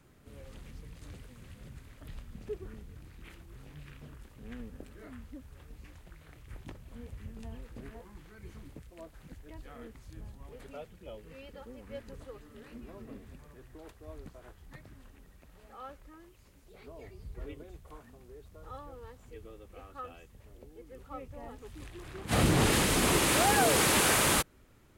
Islanti, geysir purkautuu, turistit / Iceland, geyser erupting twice, tourists reacting, talking, walking
Geysir (kuuma lähde) purkautuu kaksi kertaa. Ihmisten reaktioita purkauksiin, välillä askeleita.
Paikka/Place: Islanti / Iceland
Aika/Date: 1981
Finnish-Broadcasting-Company, Purkautua, Purkaus, Field-Recording, Vesi, Yle, Tehosteet, Soundfx, Yleisradio, Iceland, Eruption, Islanti, Erupt, Water